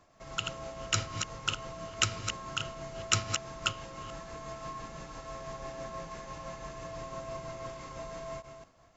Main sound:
valve